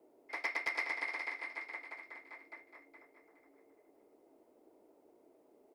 claves decres
This pack contains samples of claves, a type of percussion instrument. Included are hits at various dynamic levels and some effects.
click, sticks, wood, percussion, latin, orchestral, claves